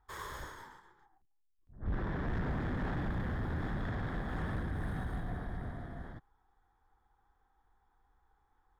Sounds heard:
wind, breathing, respiratory sounds